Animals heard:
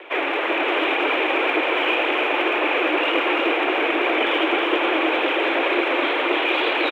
Eastern Wood pewee, Ovenbird, Red-eyed Vireo